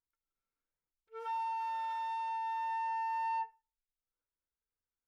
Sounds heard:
wind instrument and woodwind instrument, musical instrument, music